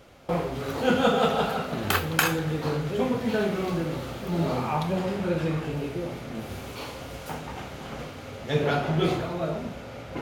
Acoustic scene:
restaurant